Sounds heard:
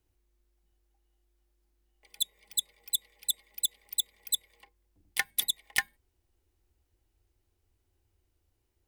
mechanisms